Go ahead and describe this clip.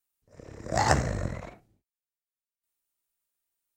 A noise I made for a project. Altered the pitch a little and added a touch of reverb and bass. Thought I'd share it.
animal, beast, creature, dog, growl, growling, monster, roar, snarl, werewolf, wolf